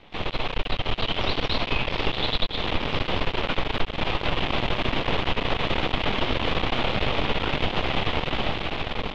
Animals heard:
Fox Sparrow